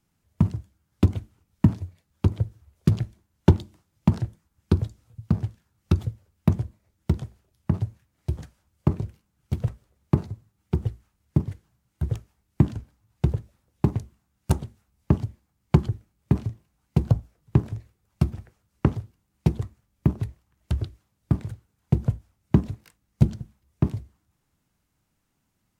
Footsteps Walking On Wooden Floor Medium Pace
Trainers, Sneakers, Quiet, Man, Shoes, Floor, Boots, Foley, Hard-Floor, Walk, High-Heels, Walking, Concrete, Wooden, Staggering, Woman, Footsteps, Hardwood-Floor, Trousers, medium-pace, Fabric, Clothing, Running, Heels, Wooden-Floor, Wood, medium-speed, Asphalt